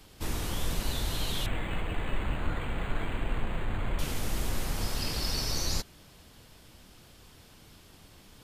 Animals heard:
Chestnut-sided Warbler, Veery